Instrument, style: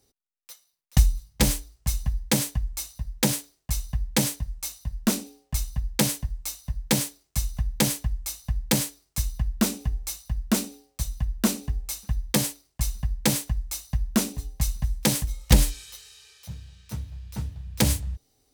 drum kit, pop